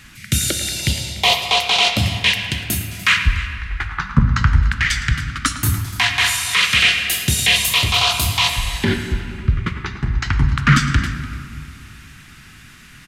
IjonTichy groover drum xp 1 dubreakfiller-rwrk
remix of "groover drum xp 1" added by IjonTichy (see remix link above)
some edits, accelerated, little touch of delay and reverb, phaser, gentle compression.
construction kit consist in 3 individual macro loops:
first - linear, second - syncopated, third - dubreak
beat, breakbeat, delay, dj, dnb, drum, drumandbass, dub, dubstep, effect, fill, filter, funky, groove, loop, percussive, processing, remix, reverb, rhythm, speed, syncopate